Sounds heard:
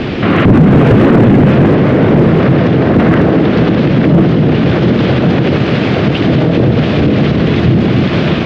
thunder, rain, water, thunderstorm